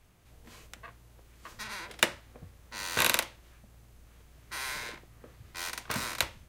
creaky chair
creak, squeak